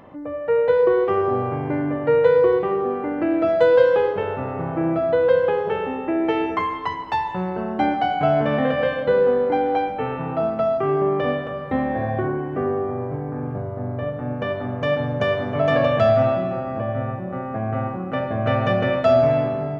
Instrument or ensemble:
solo piano